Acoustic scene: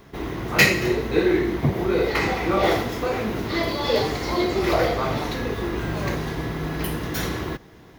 cafe